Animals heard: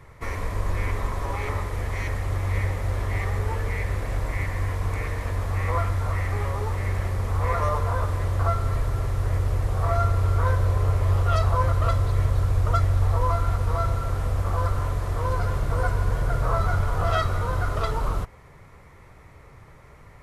Canada Goose, Mallard, Tufted Titmouse